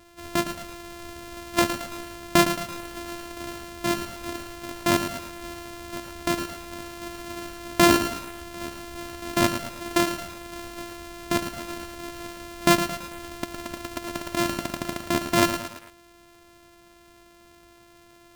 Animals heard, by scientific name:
Boana bischoffi